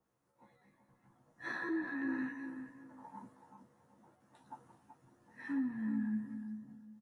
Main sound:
sigh